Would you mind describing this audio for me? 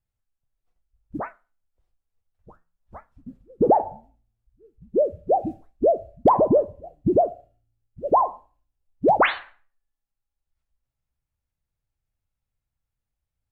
metal-bend-mix1
Me playing with a thin, 50 CM * 15 CM metal sheet. I tried bending it at different speeds to get different sounds from it.
metal, sheet